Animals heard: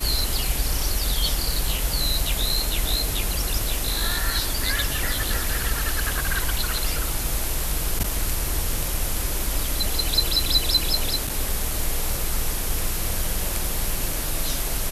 Erckel's Francolin, Eurasian Skylark, Hawaii Amakihi